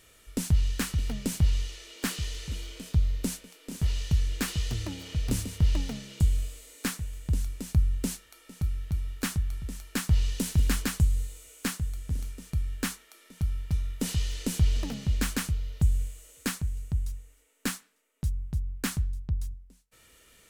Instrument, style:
drum kit, funk